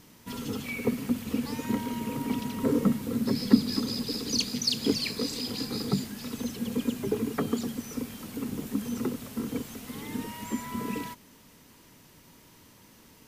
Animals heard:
Cardinal Woodpecker, Rüppell's Starling